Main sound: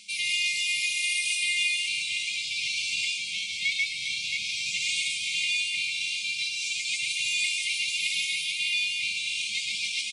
singing